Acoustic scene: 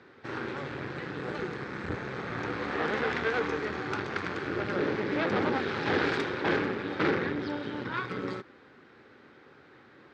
street